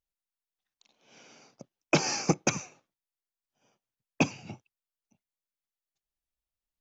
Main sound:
cough